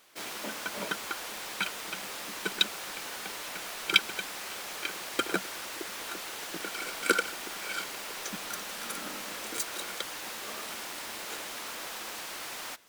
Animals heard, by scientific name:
Antaxius spinibrachius